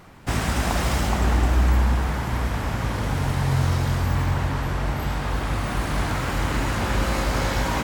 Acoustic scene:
street